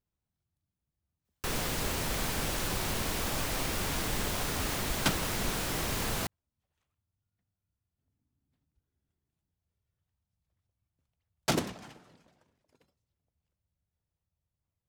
Hitting a broken metal dishwasher with a sledge-axe.